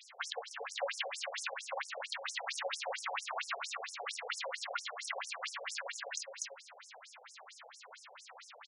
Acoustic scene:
restroom